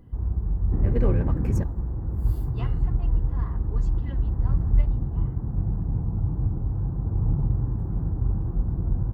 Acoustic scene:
car